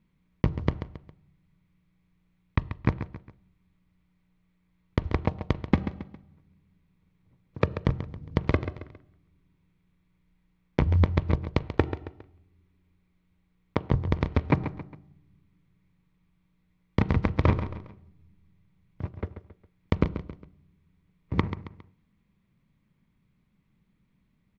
jack pull01
This is the ambient sound of a bass guitar being plugged and unplugged from a Traynor 2-15 tube amp. I sort of play with it a bit, so there are various examples of the sound.
Recorded in stereo using a Tascam DR-05 about 1' in front of the amp.
cord, crunch, electric, guitar, noise, static, unplugged